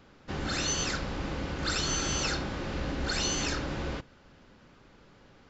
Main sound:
slide rail